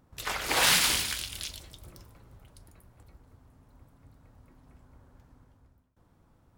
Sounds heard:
water, splash and splatter, liquid